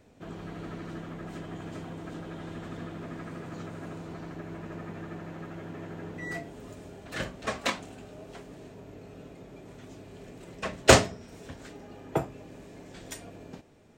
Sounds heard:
cutlery dishes, microwave, phone ringing